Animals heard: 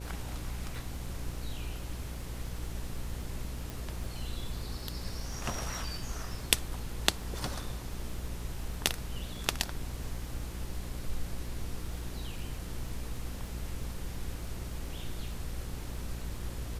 Black-throated Blue Warbler, Black-throated Green Warbler, Blue-headed Vireo